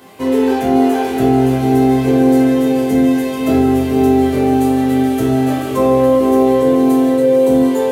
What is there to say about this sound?
Background Music
background-music, guitar, music, percussions, shakers